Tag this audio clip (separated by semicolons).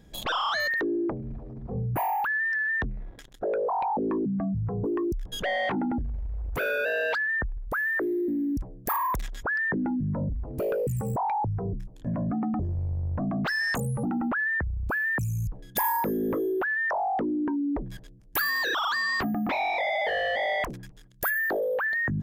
FM; Synthetic; Synth; doepfer; Noise; Bell; Synthetizer; west-coast-synthesis; Burst; noodle; modular